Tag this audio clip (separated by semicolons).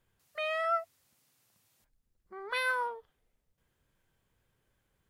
kitty; cat; pussy; 3naudio17; animal